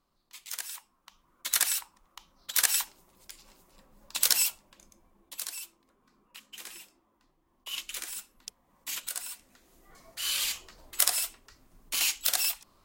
Camera Flashing
The clicking and flashing sound of a camera. Recorded with a Sony IC recorder.
Camera, Camera-sound, Click, Flash